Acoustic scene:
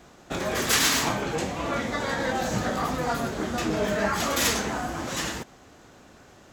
restaurant